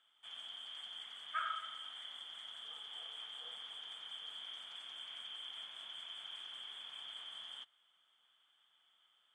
Night ambiance in a central Spanish country house: distant dog barkings, crickets chirping, frogs croaking every now and then. Recorded near Madrigal de la Vera (Cáceres Province, Spain) using Audiotechnica BP4025 > Shure FP24 preamp > Tascam DR-60D MkII recorder.